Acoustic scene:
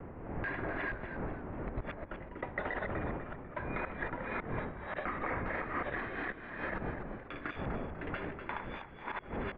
kitchen